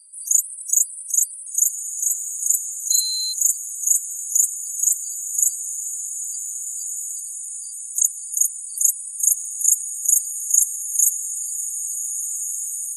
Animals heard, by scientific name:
Pholidoptera macedonica